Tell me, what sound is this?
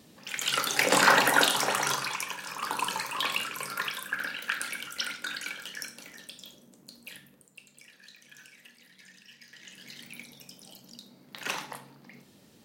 20080103.wring.out
a soaked piece of clothing is squeezed